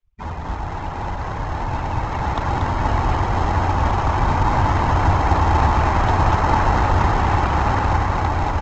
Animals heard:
unidentified bird